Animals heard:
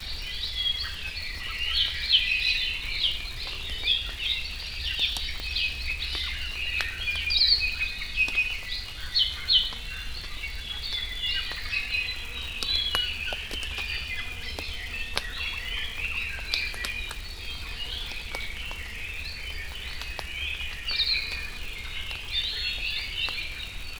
Hawaii Akepa, Hawaii Amakihi, Iiwi, Red-billed Leiothrix